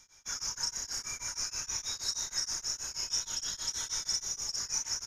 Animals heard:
Barred Forest-Falcon, Dusky-capped Greenlet, Piratic Flycatcher, Thrush-like Wren